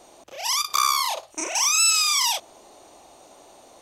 The baby phase of a growing monster
Recorded using NGT-2 directly by laptop microphone in. Pitch shifted using Audacity.
voice, monster